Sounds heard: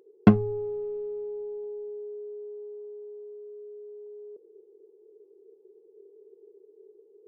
acoustic guitar, guitar, plucked string instrument, musical instrument, music